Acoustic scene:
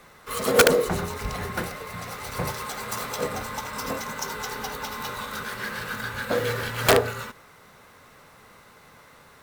restroom